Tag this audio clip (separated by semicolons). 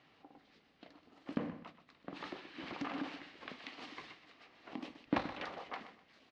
hit; drop; Book; shelf